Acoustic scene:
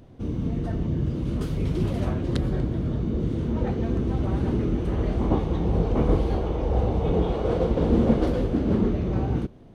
subway